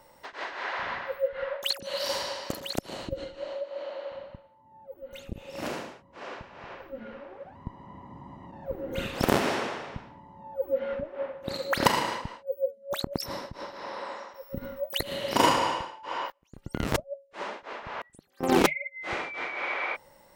starObject Resosnork
Careless asteroid whispers in the dark (of space).
abstract, sound-effect, sci-fi, sound-design, fx, effect, space, sfx, resonant, atonal, experimental, synth